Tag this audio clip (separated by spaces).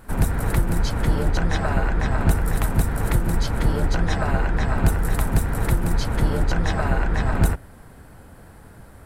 drums rattle chants loop